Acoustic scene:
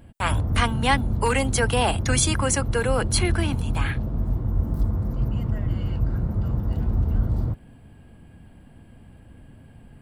car